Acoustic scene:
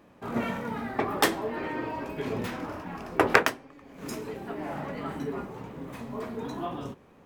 crowded indoor